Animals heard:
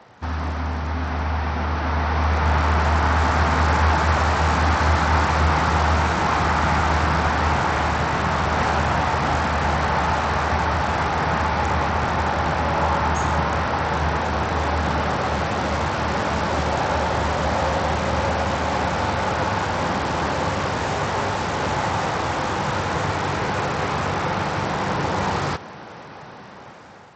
unidentified bird